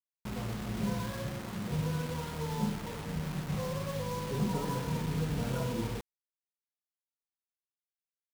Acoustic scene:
cafe